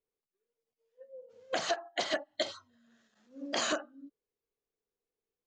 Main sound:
cough